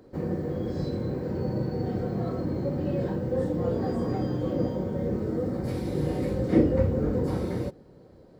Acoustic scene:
subway